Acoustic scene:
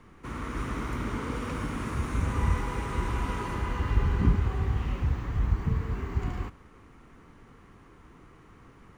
street